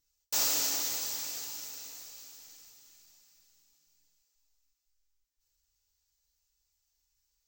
Klick Verbs-36
This is a random synthesized click-sound followed by a reverb with 200 ms pre-delay. I used Cubase RoomWorks and RoomWorks SE for the reverb, Synth 1 for the click and various plugins to master the samples a little. Still they sound pretty unprocessed so you can edit them to fit your needs.
crash, digital, downlifter, impuls-response, roomworks